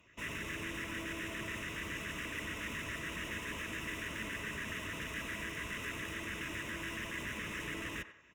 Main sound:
fan